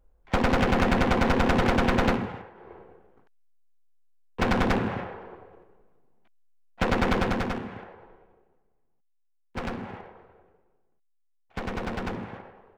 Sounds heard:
gunshot and gunfire, explosion